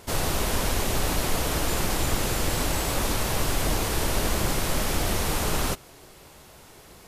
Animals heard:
Golden-crowned Kinglet